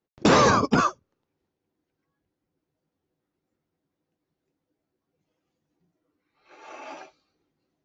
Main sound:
cough